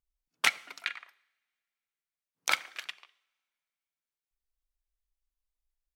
SFX wood fall pile bunch stone floor 01
SFX, wood, fall, pile, bunch, stone floor, drop, falling, hit, impact